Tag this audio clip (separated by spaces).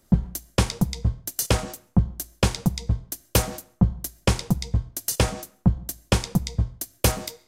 de bateria loop